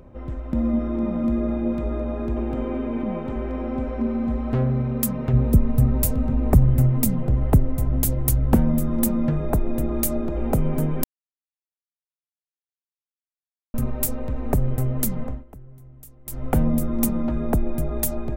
Background e-music fragment.
minimal e-music.